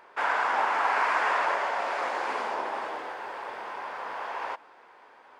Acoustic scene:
street